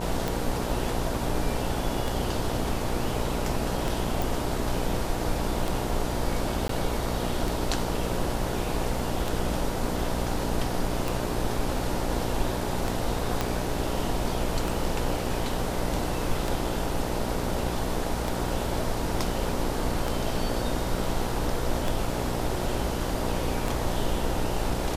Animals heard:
Hermit Thrush, Scarlet Tanager